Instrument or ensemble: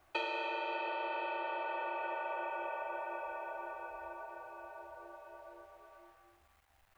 suspended cymbal